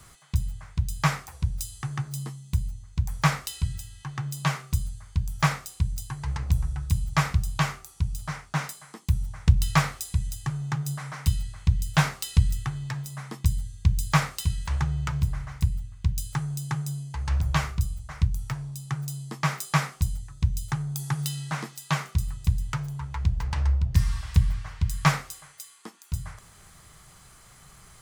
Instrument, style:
drum kit, afrocuban